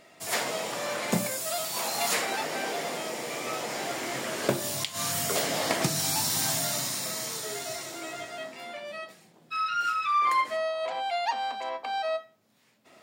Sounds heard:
vacuum cleaner